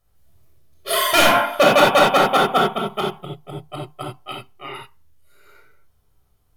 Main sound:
laughter